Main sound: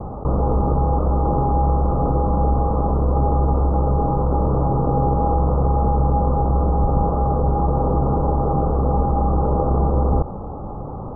fan